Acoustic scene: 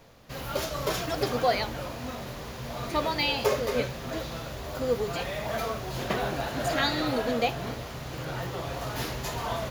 restaurant